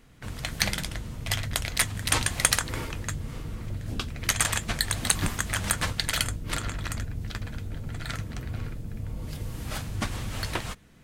Shaking Gun
Shaking, Shakes, Gun, Shooting